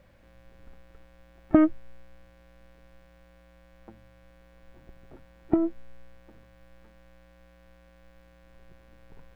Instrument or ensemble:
electric guitar